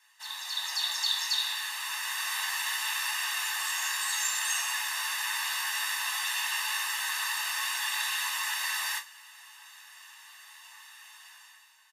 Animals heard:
Blackburnian Warbler, Ovenbird, Red-eyed Vireo